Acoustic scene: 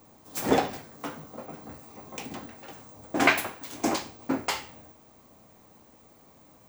kitchen